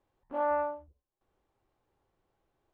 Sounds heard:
brass instrument, musical instrument, music